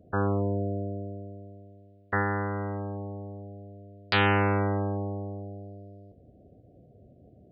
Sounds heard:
guitar, plucked string instrument, musical instrument, music